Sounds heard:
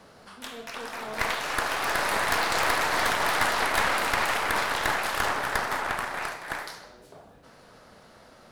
applause, human group actions